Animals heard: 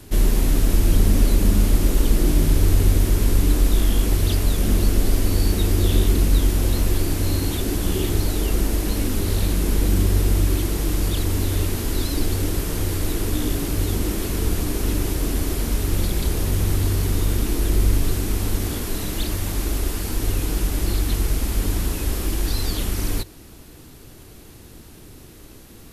Eurasian Skylark, Hawaii Amakihi, House Finch